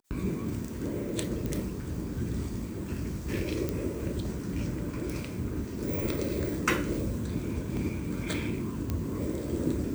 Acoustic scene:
park